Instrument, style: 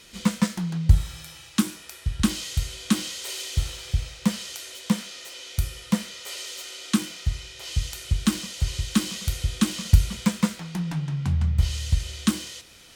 drum kit, rock